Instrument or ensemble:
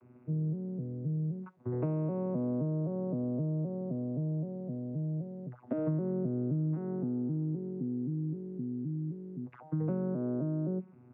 electric guitar